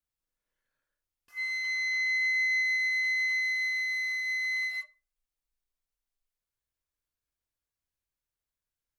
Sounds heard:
wind instrument and woodwind instrument, musical instrument, music